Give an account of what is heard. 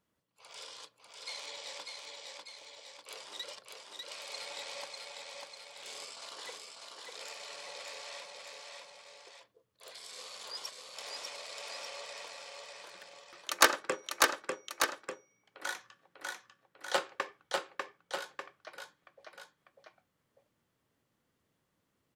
Dialing numbers on a rotary phone. Then, hanging and hanging up. You can hear the bell inside the phone when hanging.